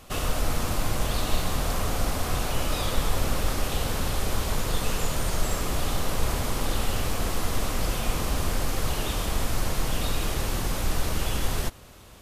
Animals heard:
Blackburnian Warbler, Red-eyed Vireo, Yellow-bellied Sapsucker